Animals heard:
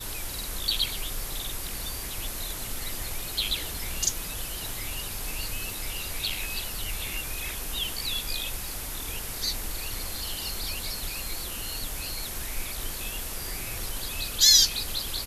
Eurasian Skylark, Hawaii Amakihi, Red-billed Leiothrix